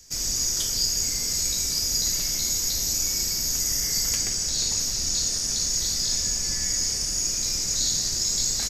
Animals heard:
Hauxwell's Thrush